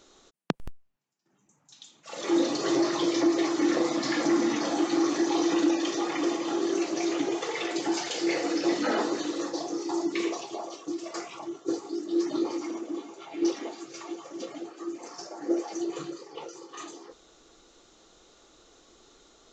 Pee - Pinkeln
Pee on the Toilette
lassen, Pee, Pipi, Wasser, Pinkeln, Toilette